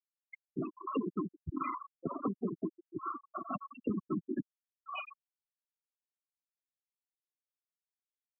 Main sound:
laughter